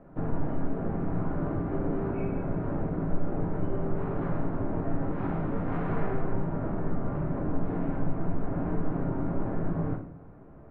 Ica Maxi, frysdiskar
The sound of some freezers at the local food store.
affair, freezer